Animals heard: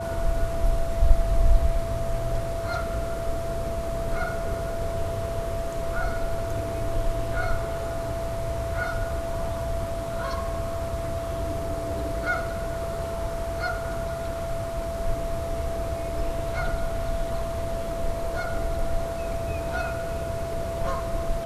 Canada Goose, Tufted Titmouse